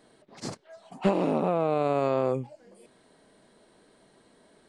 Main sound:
sigh